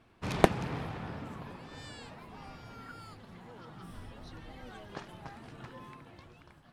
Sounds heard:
crowd, fireworks, human group actions, explosion